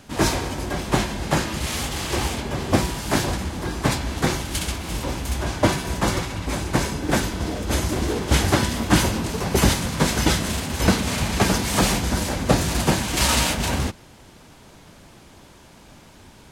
The freight train starts moving and leaves the station.Kosulino station(Eq,cmpr,lmtr)
The freight train starts moving and leaves the station. The train was empty and as it accelerated, it emitted all kinds of squeaks, rattles, mechanical clicks, crunches, squeals, bumps. Some points are very useful for sound design.
Recorded from the platform of the Kosulino station, not far from the city of Ekaterinburg (Russia). Distance: 2 meters. Recorded on Tascam DR-05x. Enjoy it.
If it does not bother you, share links to your work where this sound was used.
Note: audio quality is always better when downloaded.